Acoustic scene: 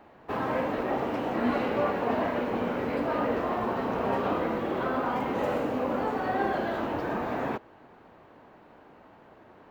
crowded indoor